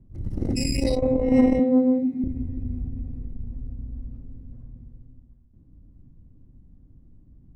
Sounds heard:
screech